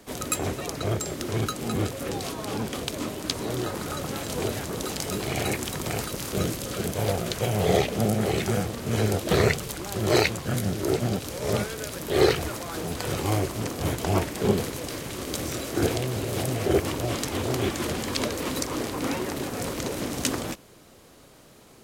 Lappi, poroerotus, porot ajetaan kirnuun / Lapland, reindeer round-up, separation, a herd of reindeer is driven into a churn, bells, grunting, dog, human voices
Lauma poroja aitauksessa, porot ajetaan kirnuun, ääntelyä, roukumista, kelloja, koira haukkuu, ihmisääniä.
Paikka/Place: Suomi / Finland / Inari, Hirvassalmi
Aika/Date: 13.01.1977
Field-Recording, Finland, Finnish-Broadcasting-Company, Lapland, Lappi, Poro, Porotalous, Reindeer, Reindeer-farming, Soundfx, Suomi, Talvi, Tehosteet, Winter, Yle, Yleisradio